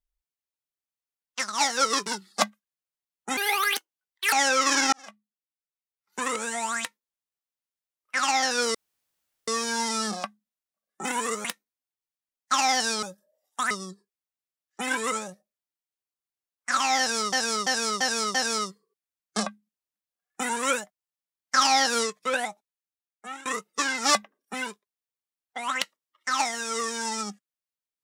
Groan Toy Long
I recorded my favorite odd groan toy. These are the long slides, some parts have the slap of the whistle hitting the end of the tube. Recorded with my Sennheiser 416 on a Tascam DR-680.
416, dr-680, field, groan, long, recording, sennheiser, short, slap, slide, tascam, toy